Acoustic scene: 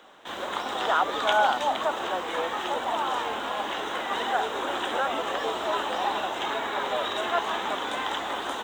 park